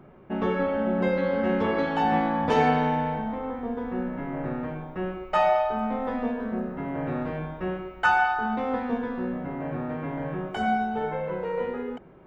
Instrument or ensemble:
solo piano